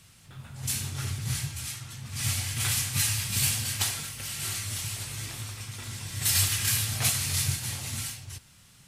recording of a shopping cart/wagon(?)